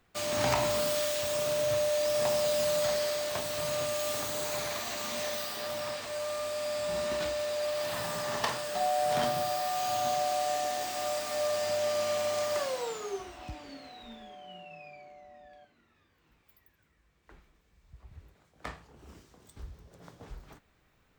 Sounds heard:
bell ringing, footsteps, vacuum cleaner